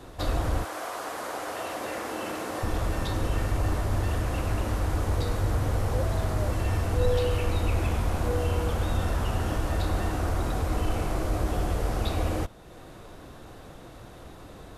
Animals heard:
Red-winged Blackbird, unidentified bird